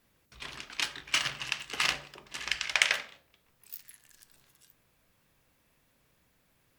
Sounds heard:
tools